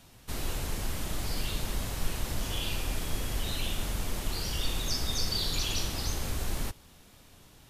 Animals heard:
Hermit Thrush, Indigo Bunting, Red-eyed Vireo